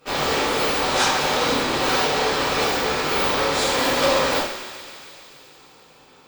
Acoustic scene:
restaurant